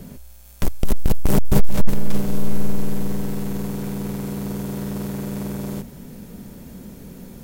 Some interesting noise clipped while recording.